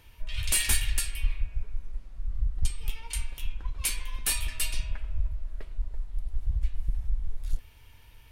Metal-fence sticks
Luis de Camoes garden Macau
stick, sticks